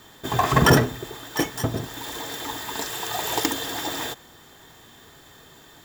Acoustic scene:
kitchen